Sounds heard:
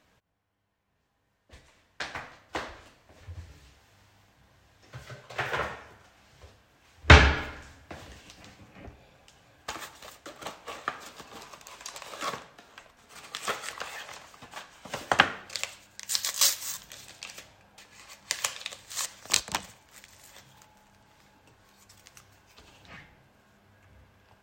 footsteps, wardrobe drawer open close